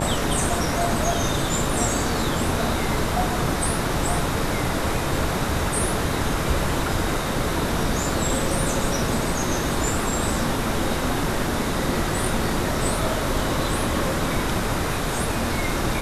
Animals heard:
Steely-vented Hummingbird, Yellow-backed Oriole